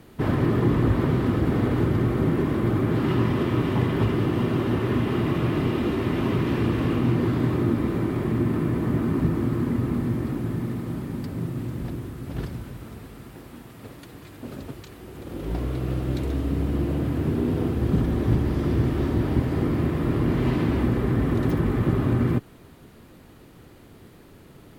Car ride
Start to finish drive in a Honda Civic, from door opening to door closing after finished.
inside, car, auto, driving, honda